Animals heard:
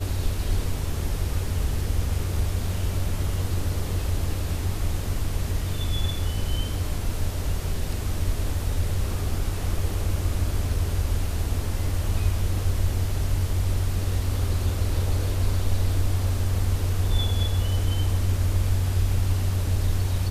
Black-capped Chickadee, Ovenbird